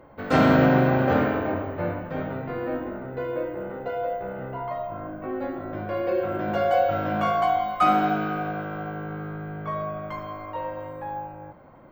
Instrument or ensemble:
solo piano